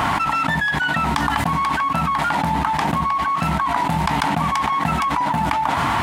A traditional band playing in Lamas, Peru
band, drums, flute, Lamas, Peru, tradition